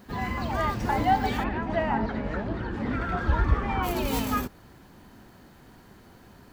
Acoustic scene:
park